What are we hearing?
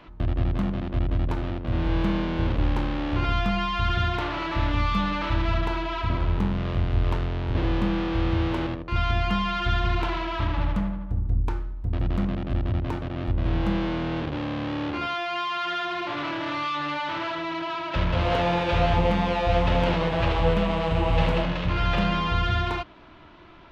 Tribal Sci-Fi
What was originally supposed to be a sci-fi track, ended up with a tribal drum loop which I couldn't remove, though might as well complete it. So this is the next entry, and temple run\boss-battle esque upload. Hope you enjoy.
As always, I offer free edits to my tracks and open for commissions.
predator, choir, drums, combat, guitar, army, chorus, Scifi, heavy, industrial, run, alien, action, boss-music, horror, music, jungle, boss, suspense, medieval, war, loop, battle, Tribal, danger, Sci-Fi, adventure, metal, explore, thriller